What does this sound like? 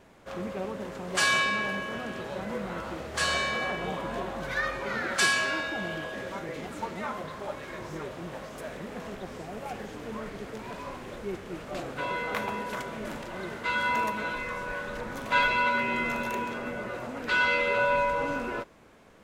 A walk around Monterosso, Cinque Terre, Italy. 2015-04-07.
Recorded with a Zoom H6, XY mic @ 90º setting.
- joaquin etchegoyen
bay, bell, cinque-terre, crowd, italy, monterosso, people, sea, tourists, water